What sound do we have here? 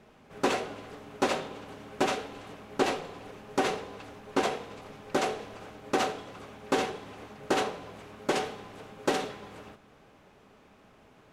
Recorded at York University UK using Edirol R4 recorder and Rode NT4 mic. Edited in Wavelab with L1 Ultramaximizer dither added.
Bang!
construction, field-recording, machinery, piledriver